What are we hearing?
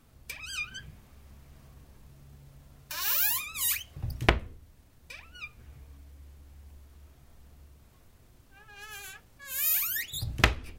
Puerta Chirriando
Wooden door squeaking.